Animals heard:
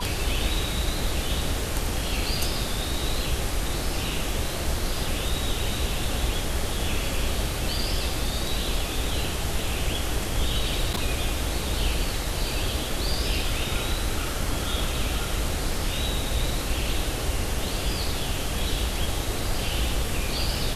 Eastern Wood-Pewee, Red-eyed Vireo, unidentified bird